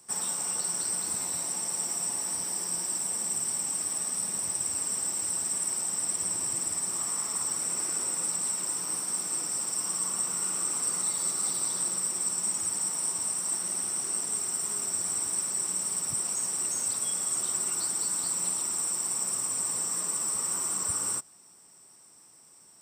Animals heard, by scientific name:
Allonemobius allardi